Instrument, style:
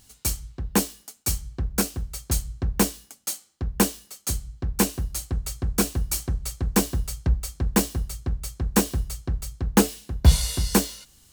drum kit, rock